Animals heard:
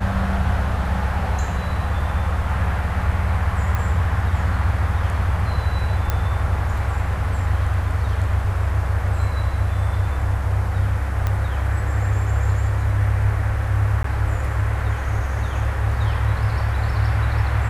Black-capped Chickadee, Common Yellowthroat, Northern Cardinal, Song Sparrow